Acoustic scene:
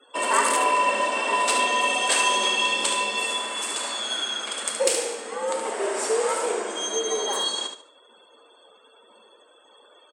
subway station